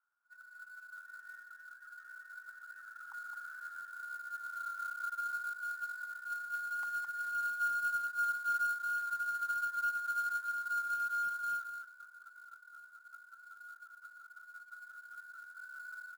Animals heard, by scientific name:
Quesada gigas